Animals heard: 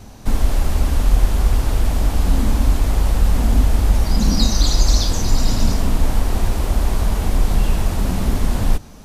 Nashville Warbler, Red-eyed Vireo